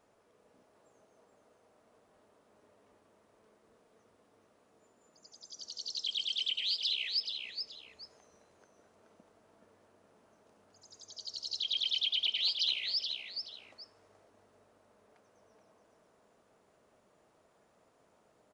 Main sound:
bird chirp